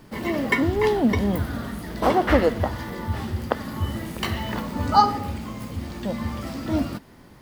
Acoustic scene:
restaurant